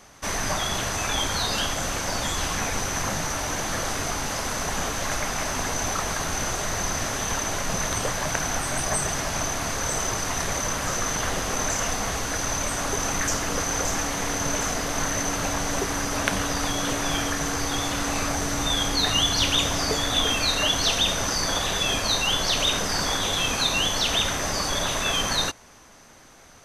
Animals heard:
Rufous-breasted Wren